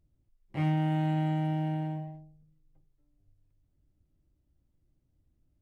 Part of the Good-sounds dataset of monophonic instrumental sounds.
instrument::cello
note::D#
octave::3
midi note::39
good-sounds-id::4586
cello, Dsharp3, good-sounds, multisample, neumann-U87, single-note